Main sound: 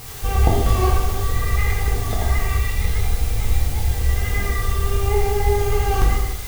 mosquito